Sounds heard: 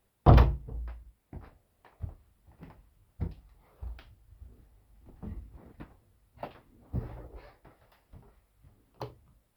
door open close, footsteps, light switch